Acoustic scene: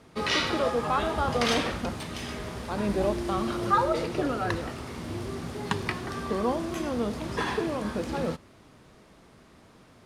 restaurant